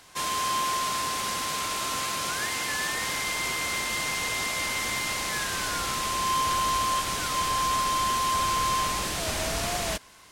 Video Distortion
Distorted white noise.